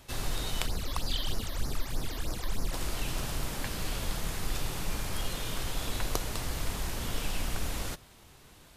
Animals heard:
Blue-headed Vireo, Ovenbird, Red-eyed Vireo